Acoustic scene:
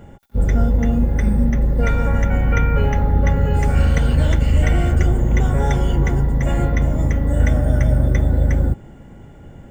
car